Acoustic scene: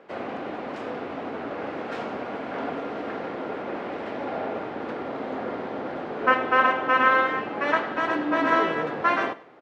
subway station